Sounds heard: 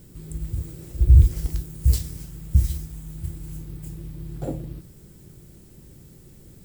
footsteps